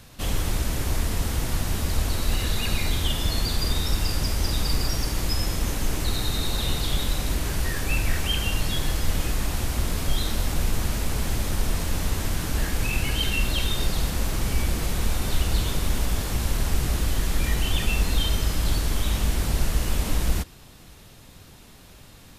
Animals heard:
Blue-headed Vireo, Swainson's Thrush, Winter Wren